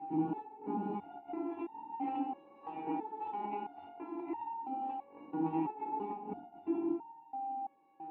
treadmill cut
Funny little phaseshifting loop generated from electronic artifacts
phaseshift, experimental, artefacts, repeating